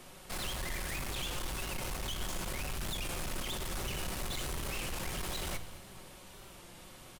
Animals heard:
Black-headed Grosbeak